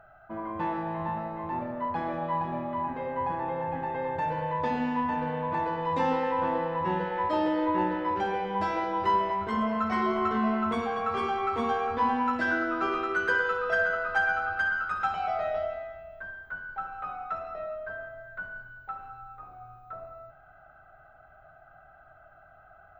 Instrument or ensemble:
solo piano